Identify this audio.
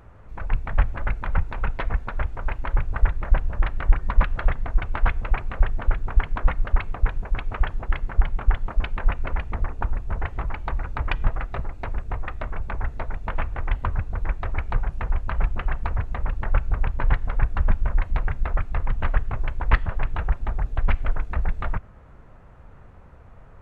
Shaking of plastic sheet film. Recorded using mono microphone and ensemble. No post processing